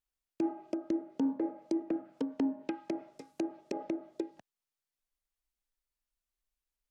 JV bongo loops for ya 1!
Recorded with various dynamic mic (mostly 421 and sm58 with no head basket)
Unorthodox, loops, tribal